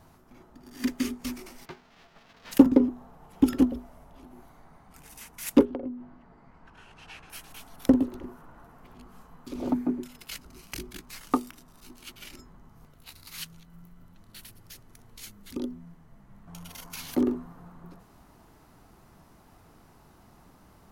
Apples slicing
Foley used as sound effects for my audio drama, The Saga of the European King. Enjoy and credit to Tom McNally.
This is a succession of sounds of me cutting up a raw apple with an almost sharp knife above a chopping board. There's an interesting wrenching / tearing sound of the cellulose fibres separating and a jaunty bomp as they fall onto the board. The sounds can be useful for SFX of breakages, scrapes and organic monster sounds. Would probably sound interesting when slowed down. The track needs some cleaning up as some traffic sounds are audible in the background.